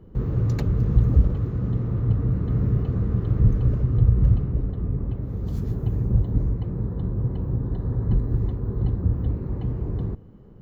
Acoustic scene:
car